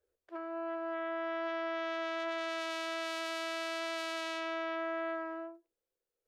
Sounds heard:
trumpet, brass instrument, musical instrument, music